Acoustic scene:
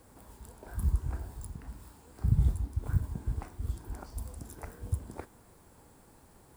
park